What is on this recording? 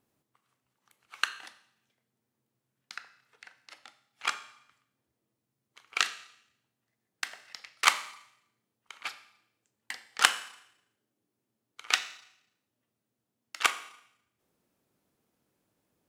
drawing a Glock 17 from its kydex holster, and re-holstering it.